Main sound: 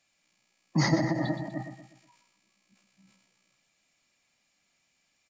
laughter